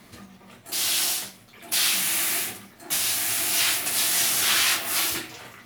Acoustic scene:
restroom